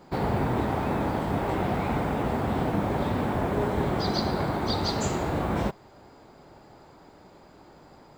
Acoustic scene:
park